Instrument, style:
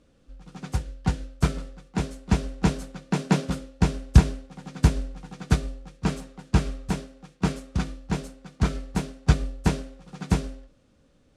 drum kit, jazz